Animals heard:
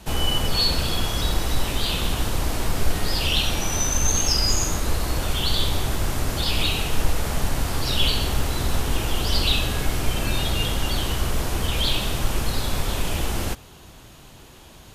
Black-throated Green Warbler, Hermit Thrush, Red-eyed Vireo